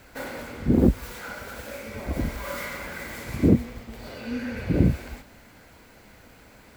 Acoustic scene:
subway station